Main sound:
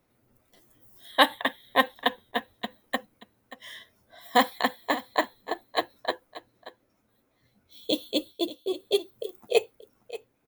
laughter